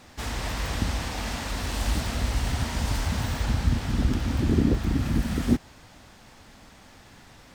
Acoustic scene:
street